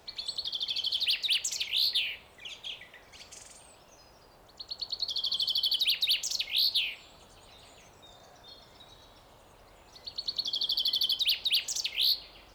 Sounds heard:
bird, wild animals, animal